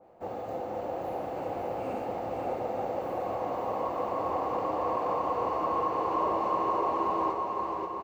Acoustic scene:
subway station